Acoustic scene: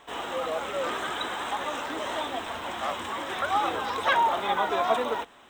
park